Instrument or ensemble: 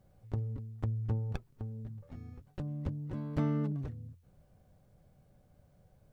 acoustic guitar